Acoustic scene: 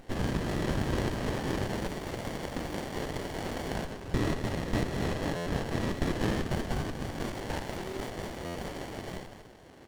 restroom